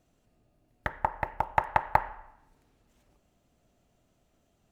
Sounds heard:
knock, door, domestic sounds and home sounds